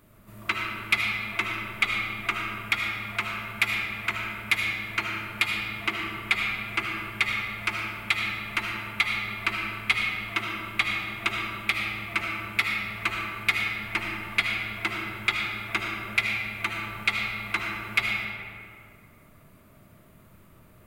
Kello käy melko nopeasti. (Gustav Becker)
Paikka/Place: Suomi / Finland / Nummela
Aika/Date: 23.05.1992